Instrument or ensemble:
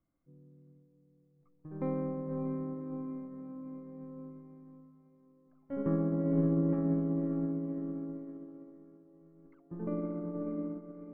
electric guitar